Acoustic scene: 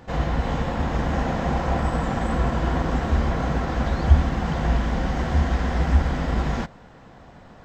residential area